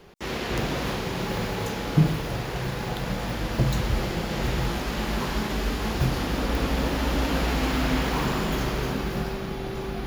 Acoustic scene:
elevator